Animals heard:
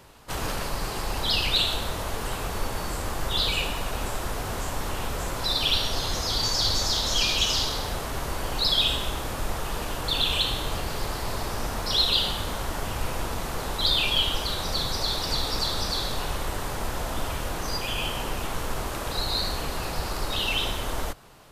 Black-throated Blue Warbler, Black-throated Green Warbler, Ovenbird, Red-eyed Vireo